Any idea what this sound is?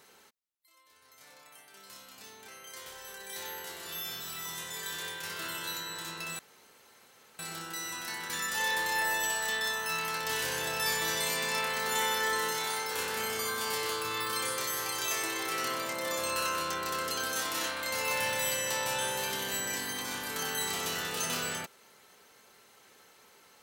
Wheel Music
Music composed stochastically using an algorithm which is illustrated here:
As the wheel enters each quadrant, notes are selected from a different chord based on the positions of the dots.